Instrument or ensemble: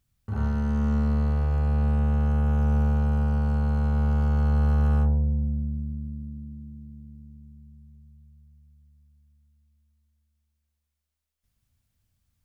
contrabass